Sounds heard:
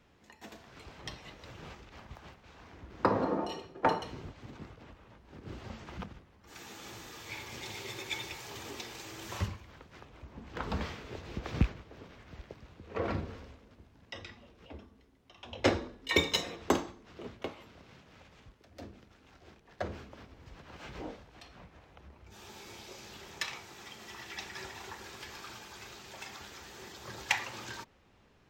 cutlery dishes, running water